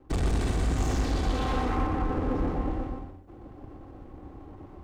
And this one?
Big Hit
An impact I did in MetaSynth.
metasynth, thud, impact, synth, hit, noise